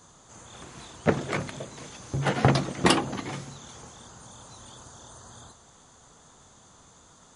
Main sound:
lawn mower